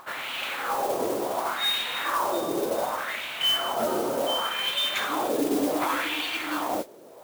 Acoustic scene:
subway station